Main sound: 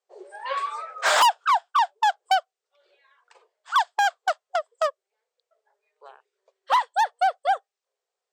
laughter